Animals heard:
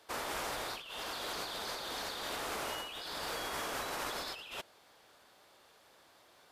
Hermit Thrush, Ovenbird, Red-eyed Vireo